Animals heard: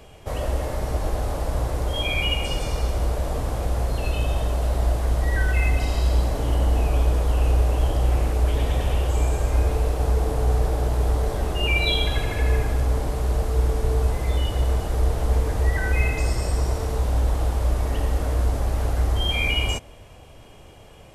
Wood Thrush